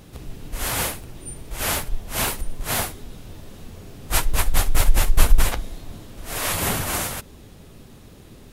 Paint brush
All type of brushes on canvas, fast, slow , long circular brushes, anything needed in post. recorded on zoom h5
sponge, canvas, Pain, Paintbrush, Brush